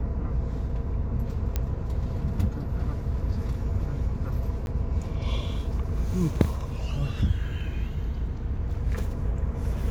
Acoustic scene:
car